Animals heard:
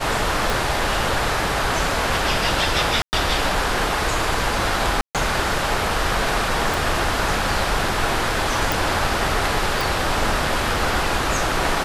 Crimson-fronted Parakeet